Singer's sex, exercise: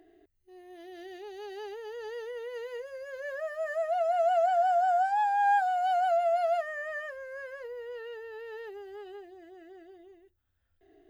female, scales